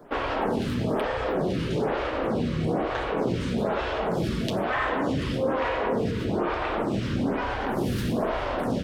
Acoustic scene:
crowded indoor